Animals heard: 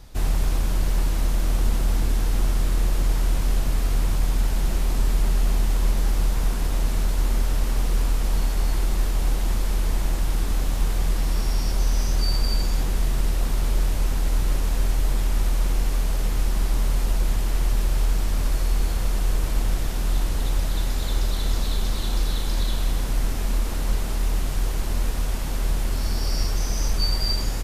Black-throated Green Warbler, Ovenbird